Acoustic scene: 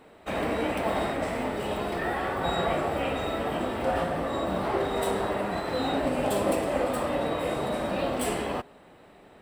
subway station